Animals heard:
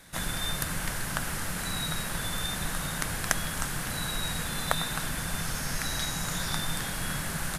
Black-capped Chickadee, Northern Parula